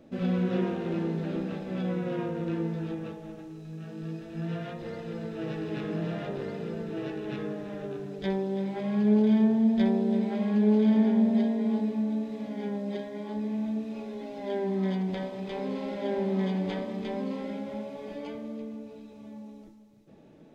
I duplicated a guitar gliding sound (made with a slide, sort of) and mixed the two tracks applying some displacement in time. Was looking for a 'fugue' effect.